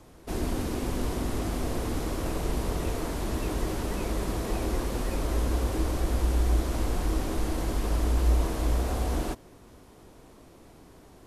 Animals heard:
Northern Cardinal